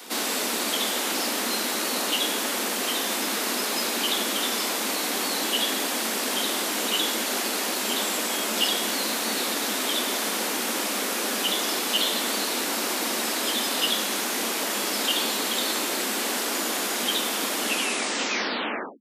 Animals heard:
Golden-crowned Kinglet, Mountain Chickadee, Western Tanager, Yellow-rumped Warbler